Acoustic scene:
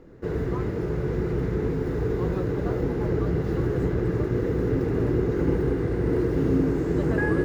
subway